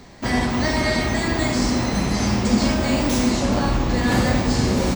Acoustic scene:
cafe